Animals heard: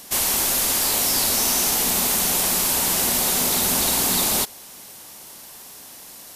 Black-throated Blue Warbler, Ovenbird